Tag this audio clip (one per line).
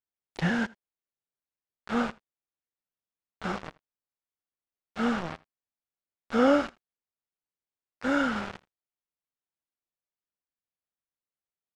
gasp
male
breathy
man
breath
gasps